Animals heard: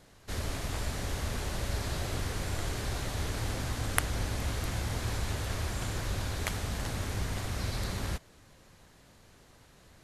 American Goldfinch